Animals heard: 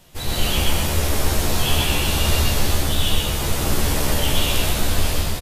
American Robin, Red-eyed Vireo